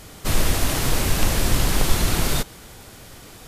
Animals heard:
Winter Wren